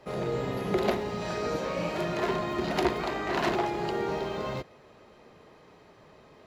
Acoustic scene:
cafe